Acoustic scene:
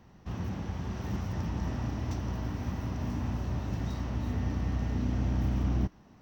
bus